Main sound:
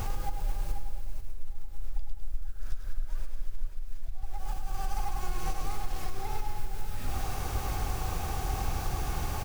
mosquito